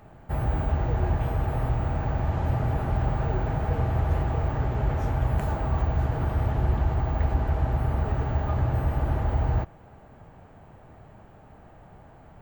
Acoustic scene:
bus